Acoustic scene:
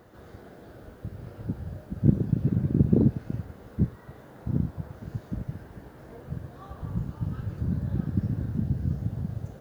residential area